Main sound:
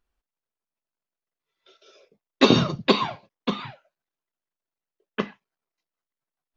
cough